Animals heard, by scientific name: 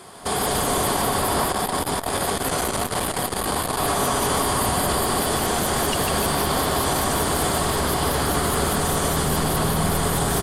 Clinopsalta autumna